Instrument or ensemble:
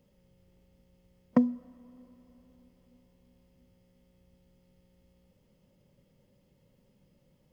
electric guitar